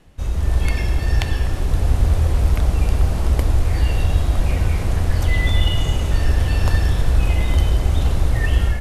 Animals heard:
Blue Jay, Wood Thrush